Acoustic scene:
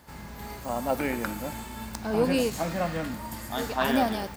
restaurant